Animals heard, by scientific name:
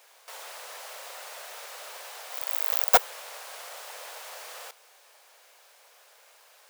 Poecilimon nobilis